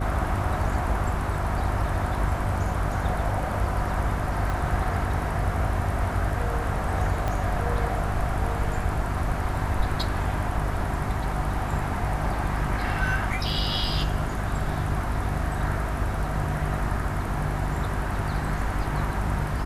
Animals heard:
American Goldfinch, Red-winged Blackbird